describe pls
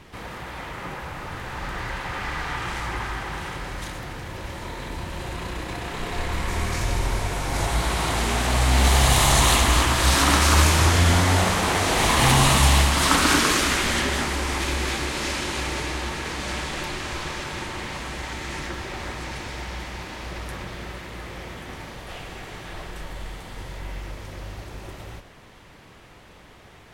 WET STREET
Ambiance d'une rue par temps de pluie (passages de voiture). Son enregistré avec un ZOOM H4N Pro et une bonnette Rycote Mini Wind Screen.
Street ambiance with rain (car passages). Sound recorded with a ZOOM H4N Pro and a Rycote Mini Wind Screen.
wet, city, vehicle, street, wet-road, road, ambiance, car, wet-street